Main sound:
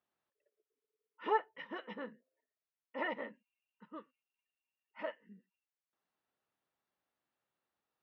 throat clearing